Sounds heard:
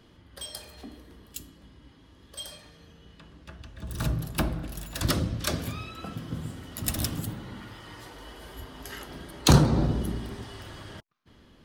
bell ringing, door open close, keychain